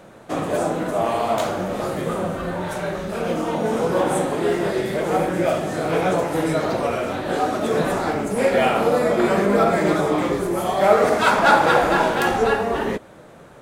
A recording of a Bar in Maboneng, South Africa. Interior Ambience - Night - Busy.
Voices of mostly african males talking and drinking